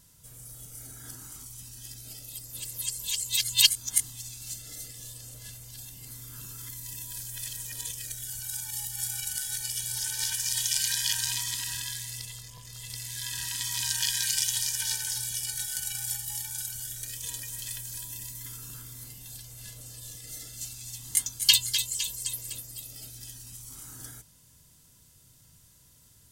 bubbles stereo 02
a sound created from bubbles of sparkling wine
dźwięk stworzony z bąbelków musującego wina
sound, experiment, effect, wine-glass, design, sparkling, soundscape, ambience, wine, bubbles, sound-design, sci-fi, atmospheric, atmosphere, experimental, ambient